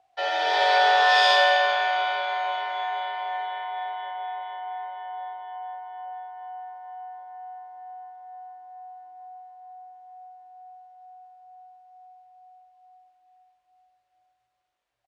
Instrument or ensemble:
suspended cymbal